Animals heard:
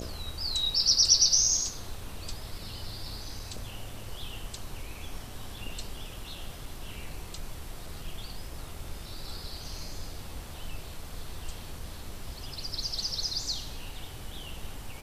Black-throated Blue Warbler, Chestnut-sided Warbler, Eastern Chipmunk, Eastern Wood pewee, Red-eyed Vireo, Scarlet Tanager